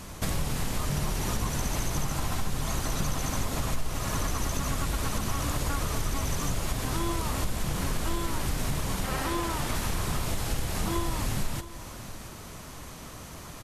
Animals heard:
Egyptian Goose